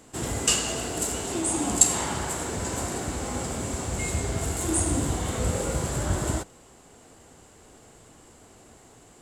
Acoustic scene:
subway station